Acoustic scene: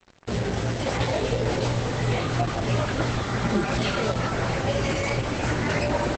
crowded indoor